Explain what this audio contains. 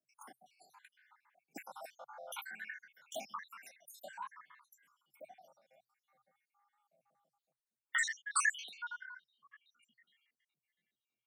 Two Man Saw - Manipulations 1
1.5 meter long crosscut two-man saw with wooden handles being bent, scratched or dropped using various tail alterations and manipulations. Occasional disturbance in the left channel due to unexpected recording equipment issues.